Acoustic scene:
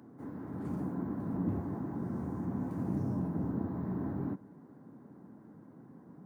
car